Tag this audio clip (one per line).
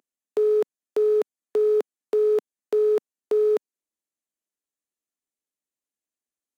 busy
occupied
cellphone
phone
telephone
ton
dial
reserved
freizeichen
dialtone
besetzt
hand
moblie
telefon
mobilephone
note
tone
mobile-phone